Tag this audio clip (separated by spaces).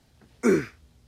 death dying Grunt hurt movies